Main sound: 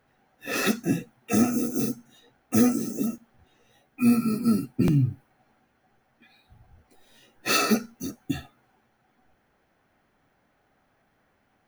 throat clearing